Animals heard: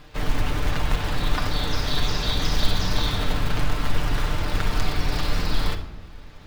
Ovenbird, Pine Warbler